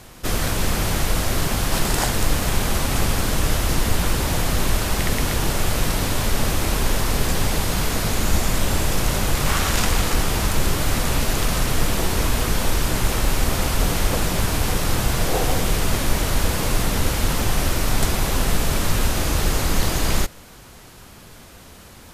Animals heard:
Blackburnian Warbler